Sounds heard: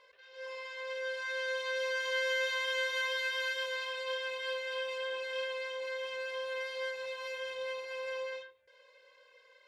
bowed string instrument, musical instrument, music